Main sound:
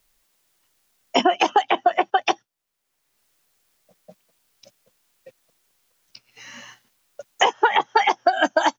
cough